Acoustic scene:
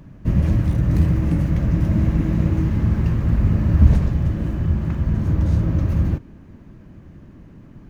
bus